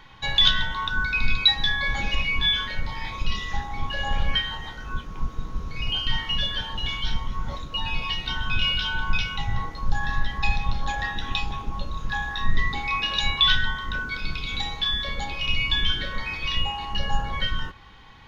field recording from automaton theater, dolly playing